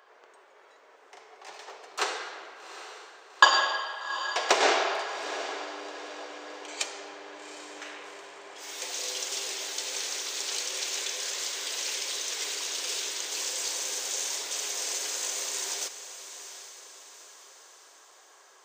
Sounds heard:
cutlery dishes, microwave, running water